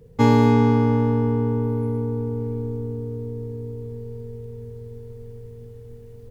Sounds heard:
acoustic guitar, guitar, plucked string instrument, musical instrument, music